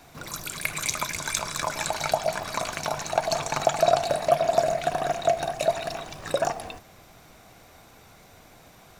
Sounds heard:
liquid